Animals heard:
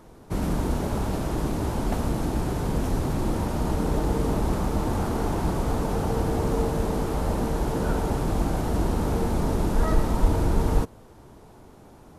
Canada Goose